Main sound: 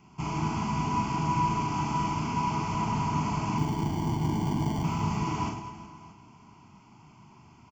fan